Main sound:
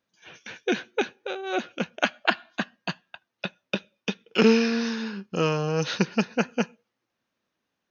laughter